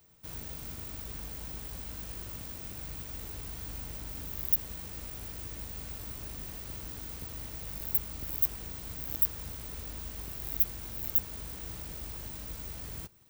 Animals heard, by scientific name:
Poecilimon nobilis